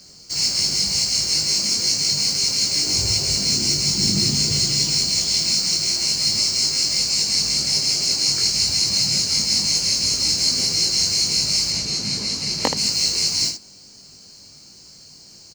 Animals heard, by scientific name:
Cicada orni